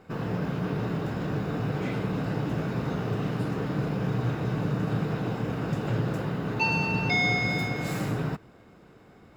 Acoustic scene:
elevator